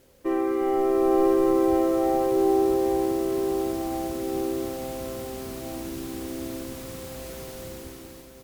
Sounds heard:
piano, keyboard (musical), musical instrument, music